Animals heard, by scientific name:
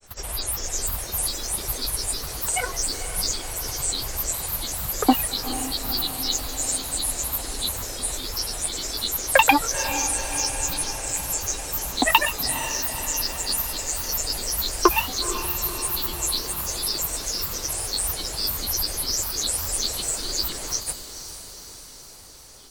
Boana faber